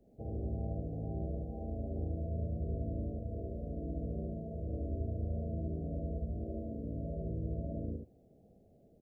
sailing-vessel-at-sea-sunset
sonification, dare-22, ambient, dark, drone, img2snd